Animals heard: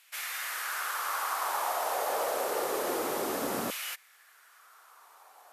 Hermit Thrush